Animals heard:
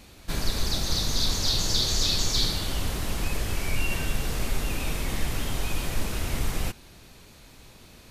Ovenbird, Rose-breasted Grosbeak, Wood Thrush